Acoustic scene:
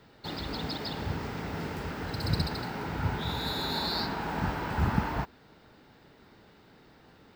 street